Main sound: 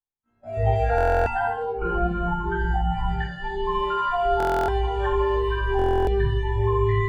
violin